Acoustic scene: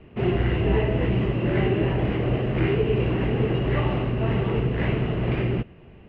crowded indoor